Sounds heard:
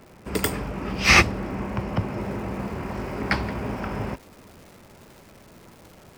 keyboard typing